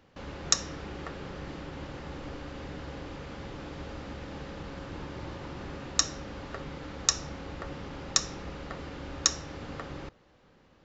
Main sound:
valve